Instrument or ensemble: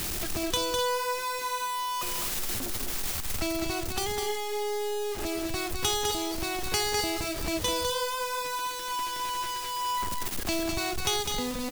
acoustic guitar